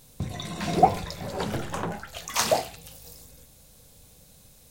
My failed attempt at plunging a bath tub...
plumbing, plunger, water